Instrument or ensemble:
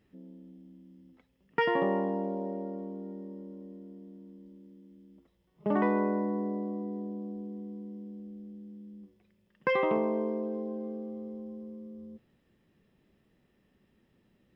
electric guitar